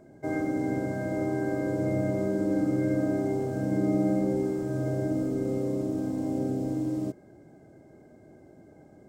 Builds quickly, sustains and gradually fades. C Minor arpeggio stretched from 11 seconds to 1 minute using the Paulstretch effect on Audacity. Low-fi recording with tablet and Hi-Q app.
dramatic, eerie, Gothic, haunted, Piano, spooky, sustained-piano, timbre